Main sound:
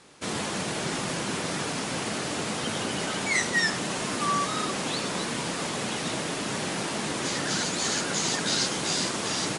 cow moo